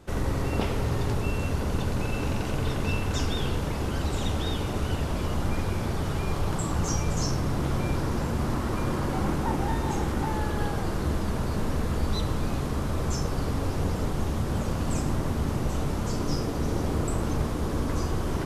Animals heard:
Great Kiskadee, Melodious Blackbird, Rufous-capped Warbler